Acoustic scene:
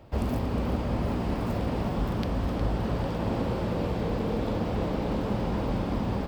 residential area